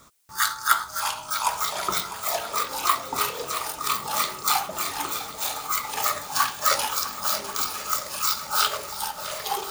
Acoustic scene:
restroom